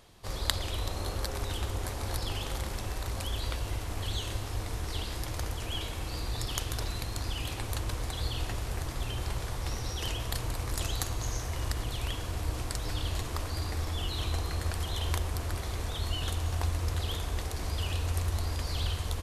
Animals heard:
Eastern Wood-Pewee, Red-eyed Vireo, unidentified bird